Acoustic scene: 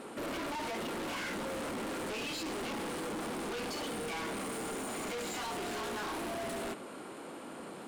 subway